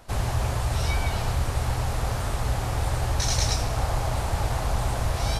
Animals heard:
Gray Catbird